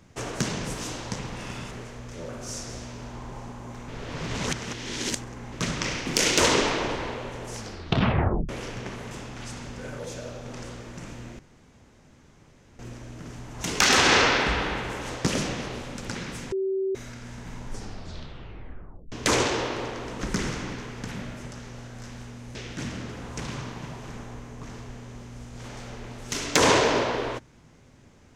je racketballcourt
Game of squash in a resonant squash court, recorded with a binaural microphone